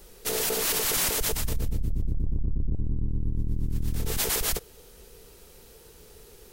Genetic programming of sound synthesis building blocks in ScalaCollider
genetic-programming, scala-collider, synthetic